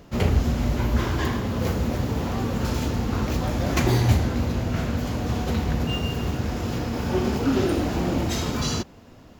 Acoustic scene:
subway station